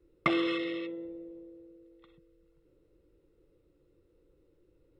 96kElectricKalimba - N1harmonic
Tones from a small electric kalimba (thumb-piano) played with healthy distortion through a miniature amplifier.